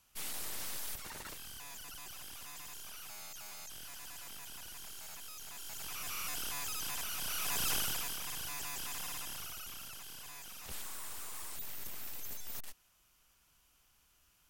Raw import of a non-audio binary file made with Audacity in Ubuntu Studio
raw, noise, digital, distortion, glitches, computer, random, data, electronic, harsh